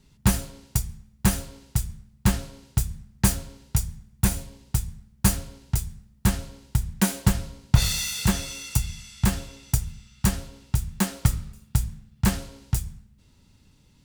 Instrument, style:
drum kit, rock